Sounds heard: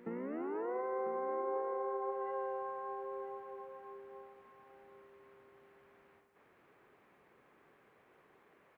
guitar, plucked string instrument, musical instrument, music